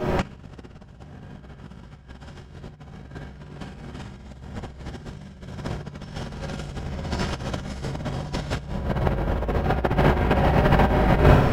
Field recording of train sounds
field-recording, railway, train